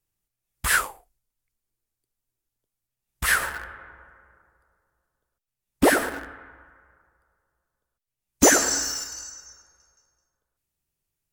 Mac - Pew - Poof 1
pew, magic, Puff, fairy, sparkle, foosh, tinkle, spell, ethereal, poof, chimes